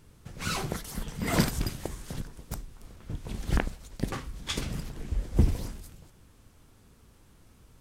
secuencia de hacer la maleta. make the suitcase secuence
clothes, maleta, meter, metiendo, ropa, secuencia, suitcase